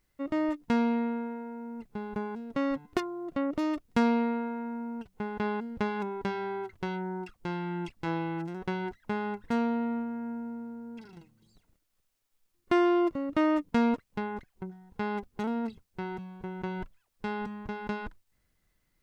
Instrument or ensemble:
acoustic guitar